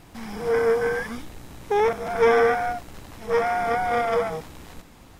A vocal squeak made by stringing together different tones
annoying, rrt, screwing, sound, squeak, squeaking, squeek, twisting